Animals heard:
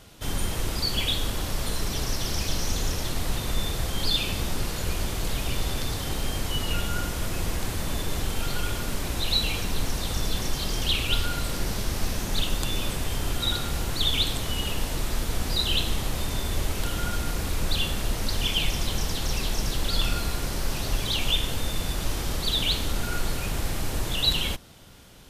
Black-capped Chickadee, Black-throated Blue Warbler, Blue Jay, Eastern Chipmunk, Ovenbird, Red-eyed Vireo